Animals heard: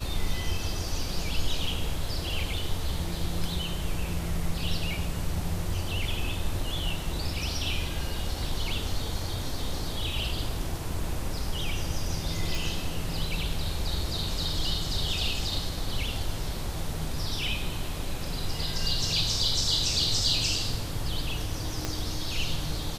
Chestnut-sided Warbler, Ovenbird, Red-eyed Vireo, Wood Thrush